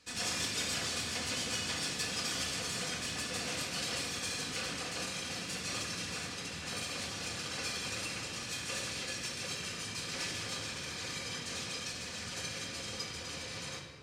Roller coaster- nothing really noteworthy about this recording. It’s just a nice wide stereo capture of an old style wood-frame roller coaster. I think there were only 2 or 3 people riding it as I did this recording, as it was a not-at-all busy weekday afternoon in the off season. We get a passing motorcycle at the very beginning, and then a distant plane just prior to the roller coaster.
Nady stereo condenser microphone
Focusrite Saffire Pro24 interface
Logic 8 on a MacBook Pro
San Diego